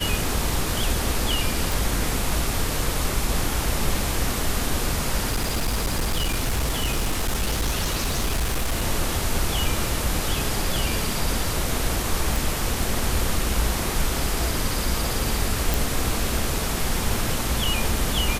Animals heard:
American Robin, Dark-eyed Junco